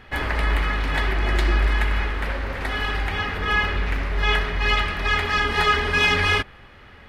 Paris 8pm from rue tolain balcony
daily applause for the people who help in these hard days of covid 19 recorded from my balcony in Paris
n.b. this is a BINAURAL recording with my OKM soundman microphones placed inside my ears, so for headphone use only (for best results)
background-sound, balcony, ConfinementSoundscape, paris